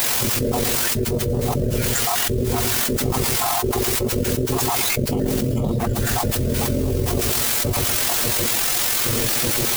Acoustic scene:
bus